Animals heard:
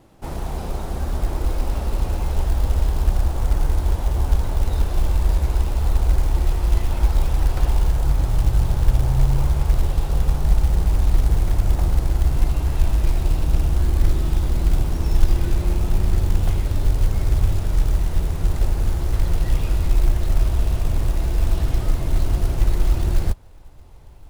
Red-winged Blackbird